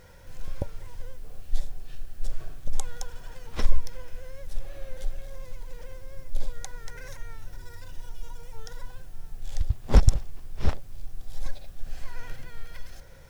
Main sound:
mosquito